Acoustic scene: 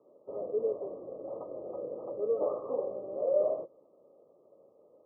restaurant